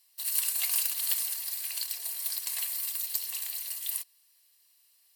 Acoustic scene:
kitchen